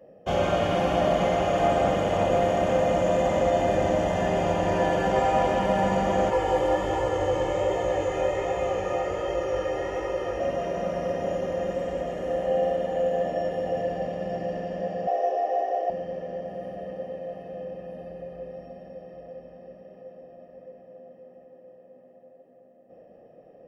LAYERS 010 - Dreamdrone-96
LAYERS 010 - Dreamdrone is an extensive multisample package containing 108 samples. The numbers are equivalent to chromatic key assignment. The sound of Dreamdrone is already in the name: a long (over 90 seconds!) slowly evolving dreamy ambient drone pad with a lot of movement suitable for lovely background atmospheres that can be played as a PAD sound in your favourite sampler. Think Steve Roach or Vidna Obmana and you know what this multisample sounds like. It was created using NI Kontakt 4 within Cubase 5 and a lot of convolution (Voxengo's Pristine Space is my favourite) as well as some reverb from u-he: Uhbik-A. To maximise the sound excellent mastering plugins were used from Roger Nichols: Finis & D4.
soundscape, artificial, multisample, evolving, smooth, ambient, dreamy, drone, pad